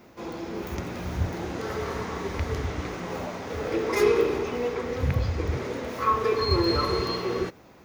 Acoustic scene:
subway station